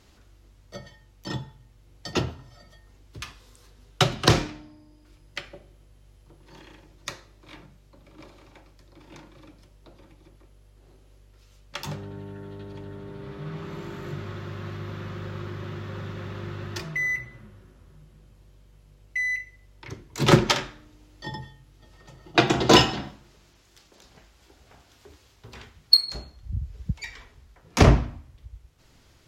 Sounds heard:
cutlery dishes, door open close, microwave